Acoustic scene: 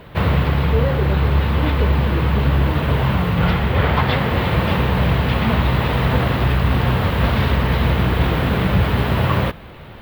residential area